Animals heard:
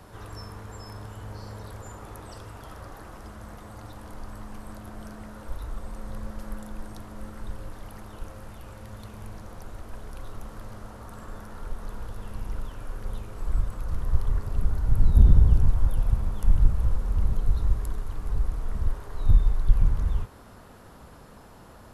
Northern Cardinal, Red-winged Blackbird, Song Sparrow